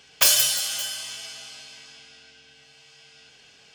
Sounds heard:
crash cymbal, hi-hat, cymbal, percussion, musical instrument, music